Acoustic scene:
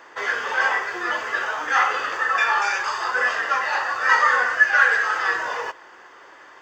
crowded indoor